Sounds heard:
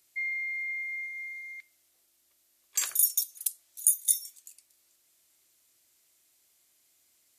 cutlery dishes